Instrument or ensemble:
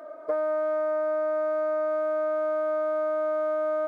bassoon